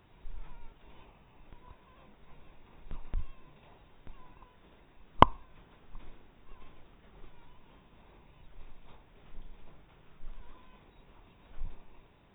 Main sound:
mosquito